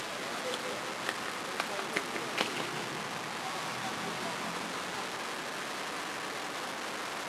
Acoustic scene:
residential area